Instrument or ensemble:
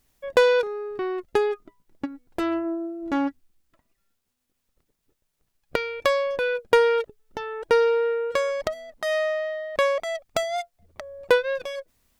acoustic guitar